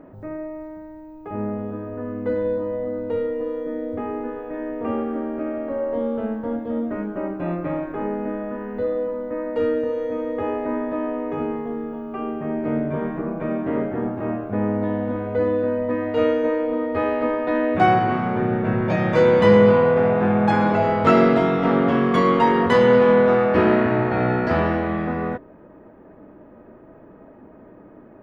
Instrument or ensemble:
solo piano